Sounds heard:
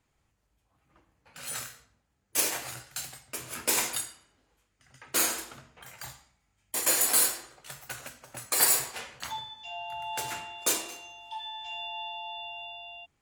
bell ringing, cutlery dishes